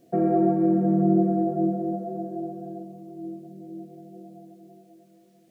Grand Bell
Grosse Synthetische Glocke
Syn, Grand, Bell